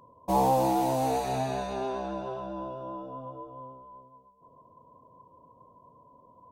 Volca FM Sound2
Korg Volca FM
FM, sound, synthesizer